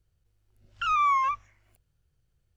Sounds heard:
meow, cat, domestic animals and pets, animal